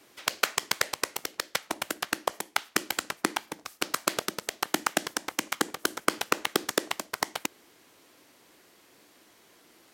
Cartoon Running Footsteps
Footsteps of a running cartoon character. Extremely basic attempt by just clapping with my hands on my legs.
footsteps, foley, running, clap, cartoon